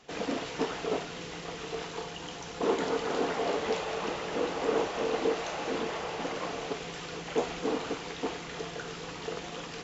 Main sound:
pump